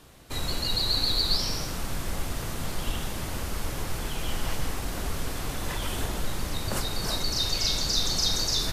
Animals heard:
Black-throated Blue Warbler, Ovenbird, Red-eyed Vireo